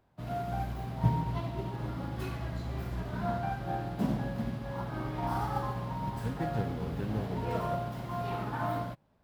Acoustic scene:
crowded indoor